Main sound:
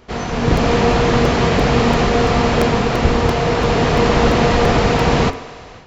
fan